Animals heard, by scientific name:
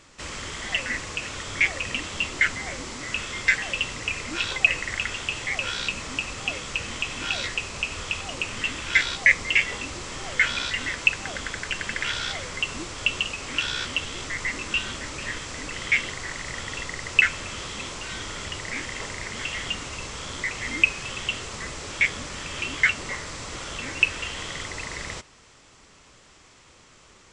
Boana bischoffi, Leptodactylus latrans, Physalaemus cuvieri, Scinax perereca, Sphaenorhynchus surdus